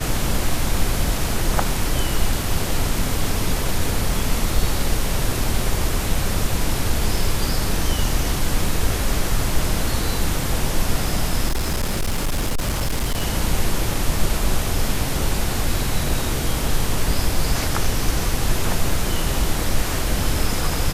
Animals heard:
Black-throated Blue Warbler, Hermit Thrush, Pine Warbler